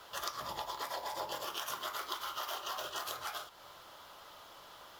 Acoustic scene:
restroom